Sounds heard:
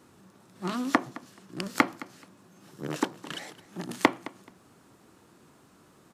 domestic sounds and home sounds